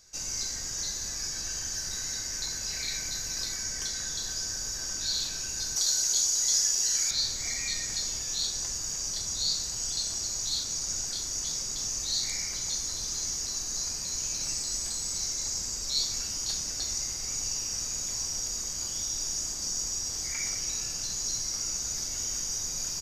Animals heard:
Black-faced Antthrush, Buff-throated Woodcreeper, Hauxwell's Thrush